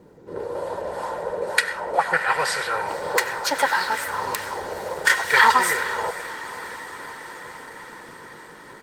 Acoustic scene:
car